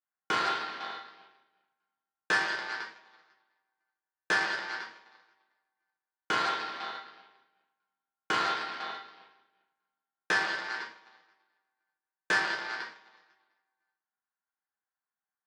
Click "Buy album" and put "0" as the price.
chase, ambience, horror, loud, hammer